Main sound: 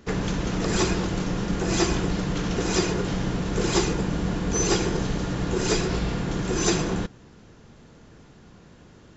slide rail